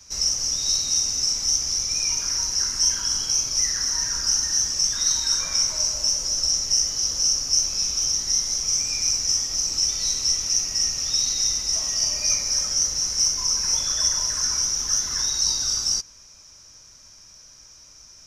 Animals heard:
Black-faced Antthrush, Hauxwell's Thrush, Piratic Flycatcher, Pygmy Antwren, Spot-winged Antshrike, Thrush-like Wren